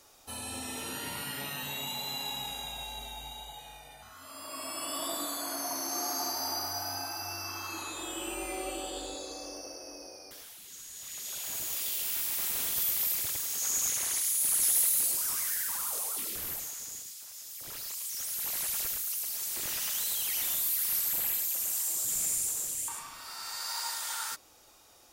Space Drone 19
This sample is part of the "Space Drone 2" sample pack. 5 minutes of pure ambient space drone. Mainly higher frequency screams & space noises.